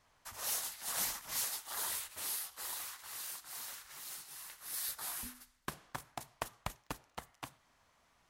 sonicsnaps LBFR Bhaar,Estella
Here are the recordings after a hunting sounds made in all the school. It's a broom
La, Rennes